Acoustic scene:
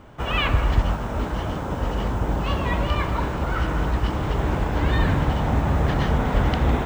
residential area